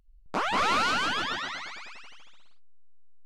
Drones Rising
Alien, space, game